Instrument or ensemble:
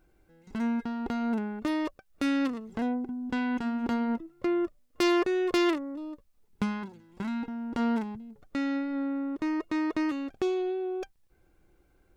acoustic guitar